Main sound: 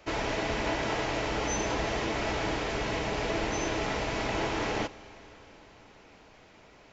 fan